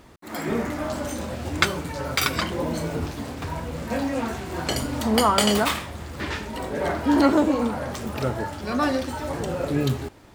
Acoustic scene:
restaurant